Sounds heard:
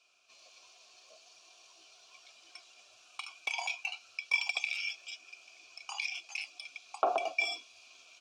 cutlery dishes, running water